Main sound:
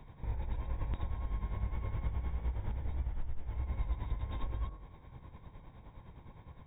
mosquito